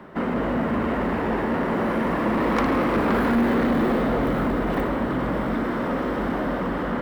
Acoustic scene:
residential area